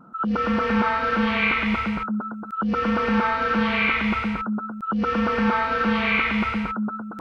Sci-Fi Alarm
Futuristic alarm sound, produced using distorted vocals and a synth loop
alarm, alert, future, ship